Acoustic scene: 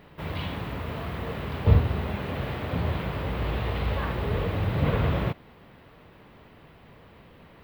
residential area